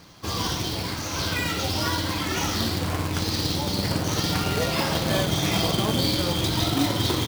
Street, traffic, a cafeteria and some noisy birds
Street with noisy birds, some traffic and a cafeteria in Kampot, Cambodia